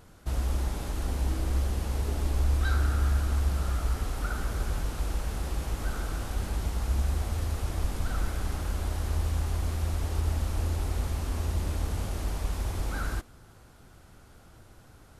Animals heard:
American Crow